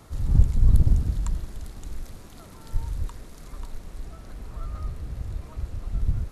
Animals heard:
Canada Goose